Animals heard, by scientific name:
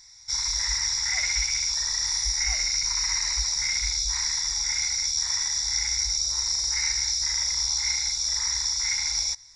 Boana albopunctata, Physalaemus cuvieri